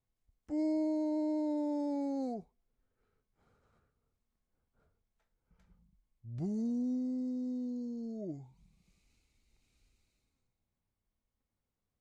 AS076768 boo
voice of user AS076768